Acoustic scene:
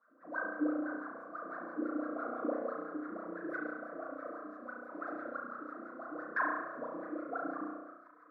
restaurant